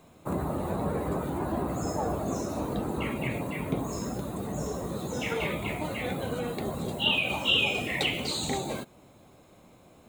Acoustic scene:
park